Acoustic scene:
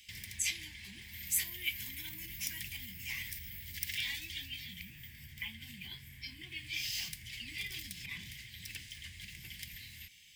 bus